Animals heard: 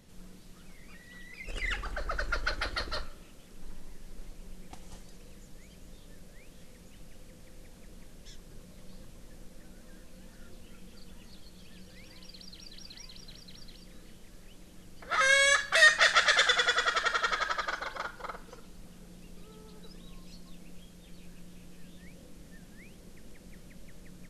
Erckel's Francolin, Hawaii Amakihi, Northern Cardinal